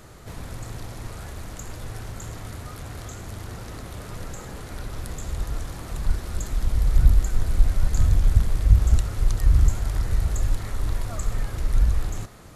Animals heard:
Canada Goose, Northern Cardinal